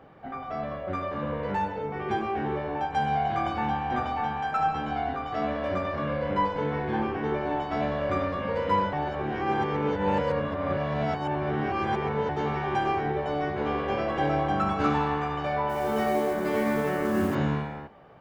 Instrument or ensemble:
solo piano